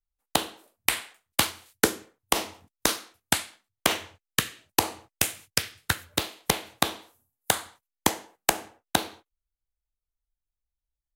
A few hand claps that I captured using zoom h5
*this one was procesed a bit to make them sound a bit bigger
Clap, Drums, field, Hand, recording, room, Zoom